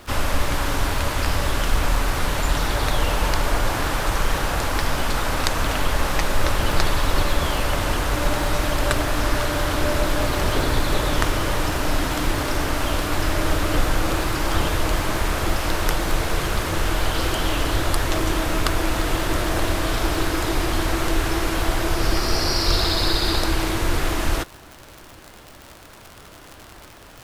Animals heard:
Pine Warbler, Unknown